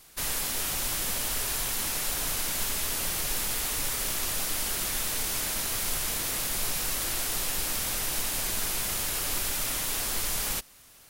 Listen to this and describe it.
Accidental Noise, Zoom H6
Accidental noise created by recording through a Zoom H6 with no microphone input selected. I suspect the recorder may have picked up the noise of its internal components.
An example of how you might credit is by putting this in the description/credits:
The sound was recorded using a "Zoom H6 recorder" on 1st February 2018.